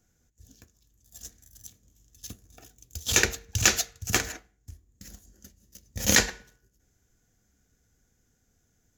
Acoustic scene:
kitchen